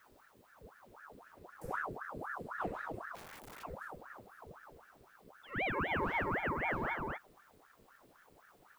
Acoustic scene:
elevator